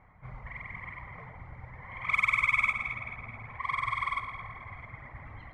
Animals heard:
American Robin